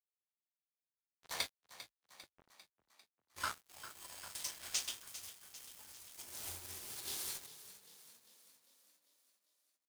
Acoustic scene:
restroom